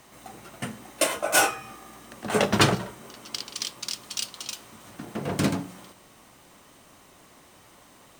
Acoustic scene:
kitchen